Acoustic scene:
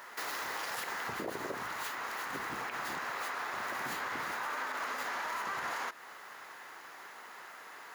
street